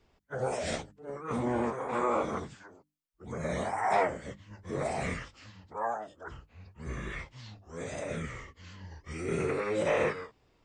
Solo Kyma Zombie 7
Single zombie vocalization, processed through pitch following and excitation via Symbolic Sound Kyma.
zombie, dead-season, kyma, growl, roar, grunt, moan, ghoul, undead, groan